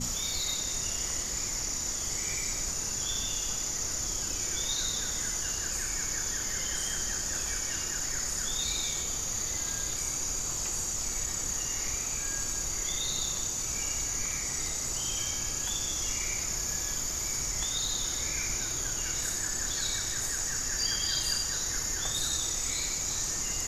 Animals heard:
Buff-throated Woodcreeper, Hauxwell's Thrush, Little Tinamou, Piratic Flycatcher